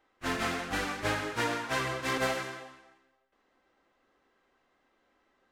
Jingle Win 00
An otherworldly synthesizer winning jingle sound to be used in sci-fi games. Useful for when finishing levels, big power ups and completing achievements.
achivement, celebrate, complete, futuristic, game, gamedev, gamedeveloping, games, gaming, high-tech, indiedev, indiegamedev, jingle, science-fiction, sci-fi, sfx, video-game, videogames, win